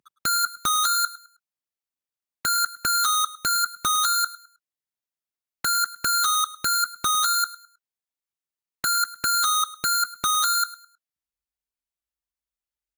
8-Bit Jingle 1
A short, positive 8-bit jingle made in Beepbox.
jingle, retro, video-game, 80s, chiptune, 8-bit, beepbox